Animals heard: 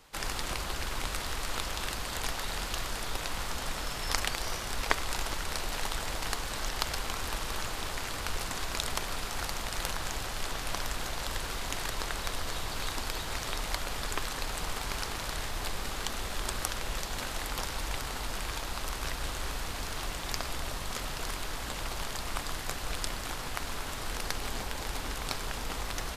Black-throated Green Warbler